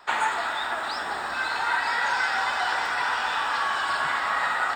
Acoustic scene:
residential area